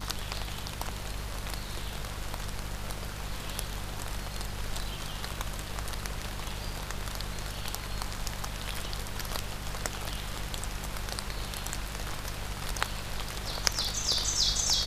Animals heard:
Eastern Wood pewee, Ovenbird, Red-eyed Vireo